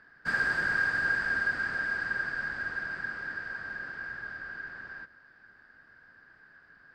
SteamPipe 3 GhostBlow C5
This sample is part of the "SteamPipe Multisample 3 GhostBlow" sample
pack. It is a multisample to import into your favourite samples. A pad
sound resembling the Ghost blow preset in the General Midi instruments
from several manufacturers. In the sample pack there are 16 samples
evenly spread across 5 octaves (C1 till C6). The note in the sample
name (C, E or G#) does not indicate the pitch of the sound but the key
on my keyboard. The sound was created with the SteamPipe V3 ensemble
from the user library of Reaktor. After that normalising and fades were applied within Cubase SX & Wavelab.
ambient, atmosphere, blow, industrial, multisample, pad, reaktor